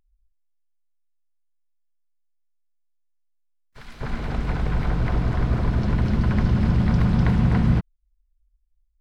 Amir - Sound Design Project i (again)
An abstract sound design project for school. Recording devices: DR-40
Editing software: Logic pro 9